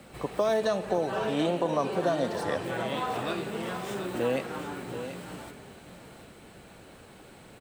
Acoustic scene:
restaurant